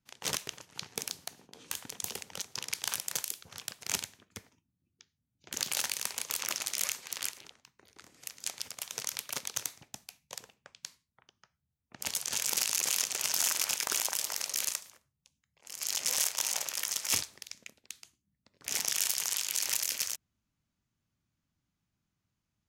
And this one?
Packet handling
Handling a packet of sweets